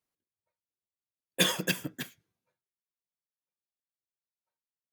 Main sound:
cough